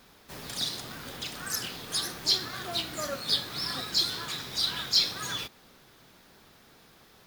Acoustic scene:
park